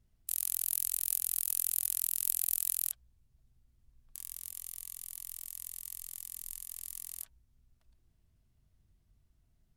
Electric Sparker
Recorded this awesome tool my furnace repair man was using called a "Pilot Sparker." I recorded it in my professional ISO booth with a Lewitt LCT 640 microphone in Omni then in cardiod at various distances from the microphone.
Perfect for a tazer, shock sounds, ripped part electrical lines, shocks, weapons. Enjoy!
electrical, futuristic, electricity-lines, tazer, weapons, electrocution, taser, electricity, pilot-sparker, pulsing, electric-sizzle, power-lines, shock, buzzing, shocks, electric-shocks, sparker